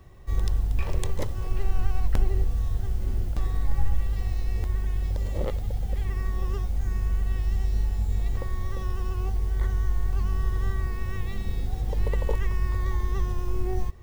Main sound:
mosquito